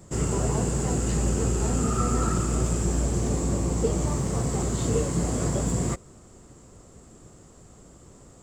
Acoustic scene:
subway